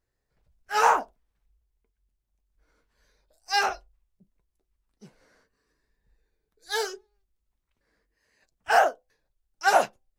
Male 20 yo was shot on back / sword stroke / grenade explode on foot